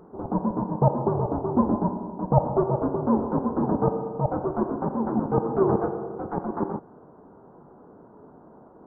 A strange rhythmic sound. I have not saved any presets or made any records. I do not remember how the sound was created. I think it was most likely made in Ableton Live.
This pack contains various similar sounds created during the same session.
synthetic, rhythmic, echo